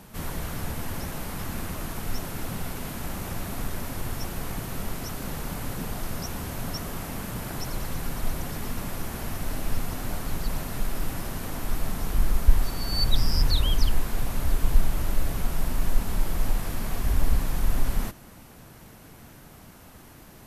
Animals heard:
White-crowned Sparrow